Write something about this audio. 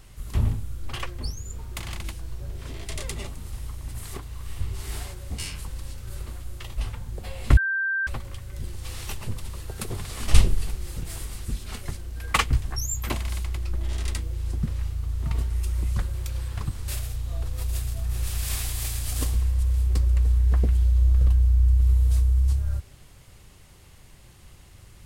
night station passenger wagon 1
The train was stopped on the station. Conductor creak and slam doors. The station announcements about trains. Low frequency rumble of track.
Recorded 30-03-2013.
XY-stereo.
Tascam DR-40, deadcat